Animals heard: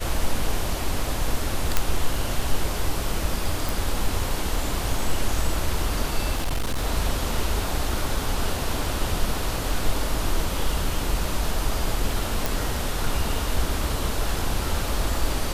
Blackburnian Warbler